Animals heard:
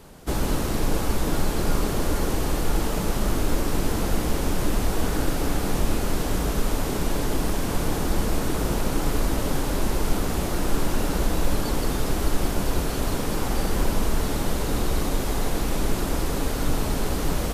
Winter Wren